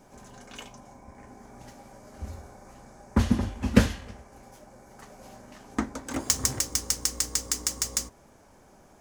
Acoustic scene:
kitchen